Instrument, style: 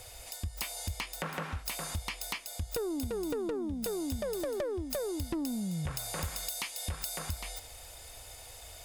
drum kit, latin